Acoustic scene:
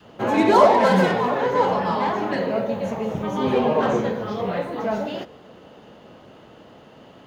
crowded indoor